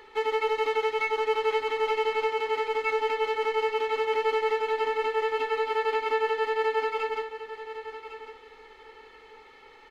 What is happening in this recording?
violin tremolo A3
tremolo, violin